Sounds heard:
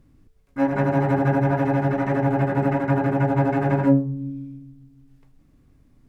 bowed string instrument, musical instrument, music